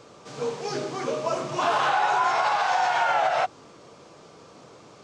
Kecak - Monkey Chant
Indonesian Monkey Chant (Kecak) recorded at the Indonesia Pavilion, World Expo, Shanghai.
monkey, Ramayana, trance, dayak, Monkey-chant, filed-recording